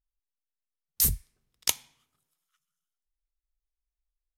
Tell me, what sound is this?
Opening a can of soda or beer.
soda, can, beer, drink, opening, open